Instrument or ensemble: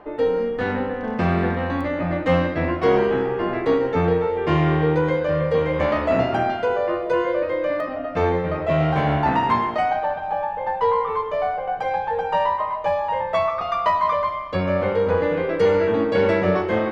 solo piano